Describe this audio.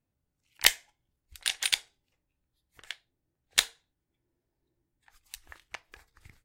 Taurus G2c Misc. Foley
Miscellaneous magazine release, reload, racking, and handling of my 9mm Taurus G2c. Multi-purpose. Recorded indoors using a Blue-Yeti microphone. Cleaned in Audacity.
9mm, action, firearm, foley, game, glock, gun, handgun, handle, handling, metal, military, misc, miscellaneous, pistol, police, rack, racking, reload, shooter, slide, Taurus, war, weapon